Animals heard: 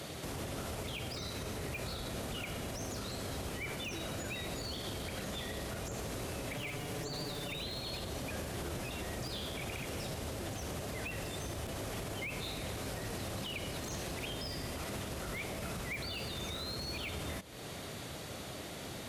Eastern Wood-Pewee, Gray Catbird